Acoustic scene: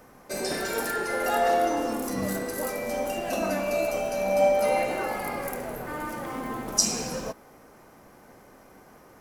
subway station